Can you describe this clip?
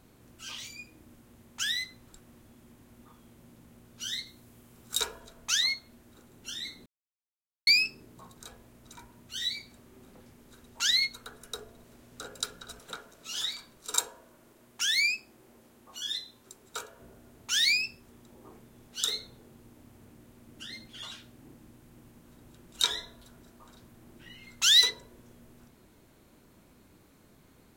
A coincident pair of mics placed next to a cage the mics were Electro Voice RE510 through a Shure FP24 into a Tascam HDP2.
I cannot get the stinking birds to really sing, yet they
do it normally and drive me crazy. Some of them may die today.
electro, canary, coincident, re510, tweet, voice, fp24, chirps, bird